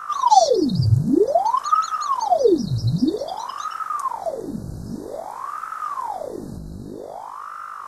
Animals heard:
Hawaii Amakihi